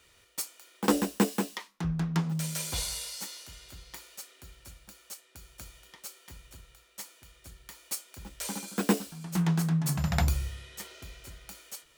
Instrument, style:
drum kit, latin